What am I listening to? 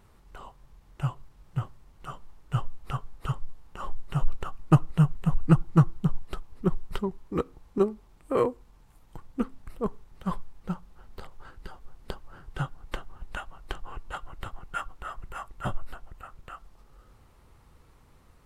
Some horror sounds I recorded.
Thanks very much. I hope you can make use of these :)
creepy, disturbing, ghost, ghostly, haunting, horror, panicked, scary